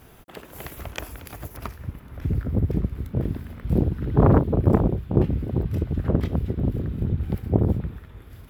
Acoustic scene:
residential area